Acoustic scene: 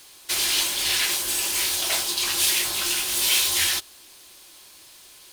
restroom